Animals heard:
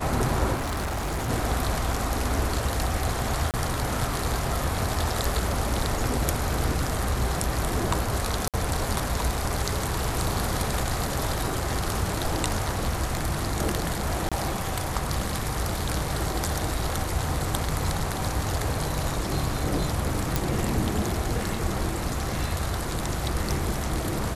Black-capped Chickadee